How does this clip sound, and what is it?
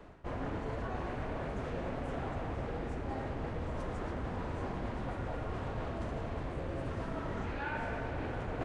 Recorded in august 2016 at Madrid airport with a ZOOM H6 (probably MS mic/RAW)
ambient, reverb, field-recording, airport, people, noise, announcement, ambience